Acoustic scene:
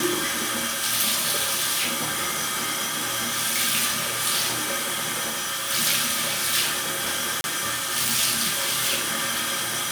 restroom